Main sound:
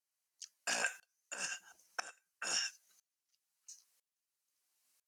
throat clearing